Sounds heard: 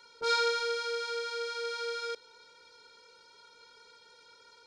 accordion, musical instrument, music